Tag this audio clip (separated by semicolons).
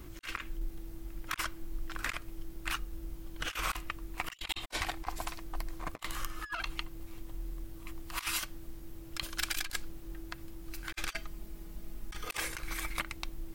cassette; foley; movement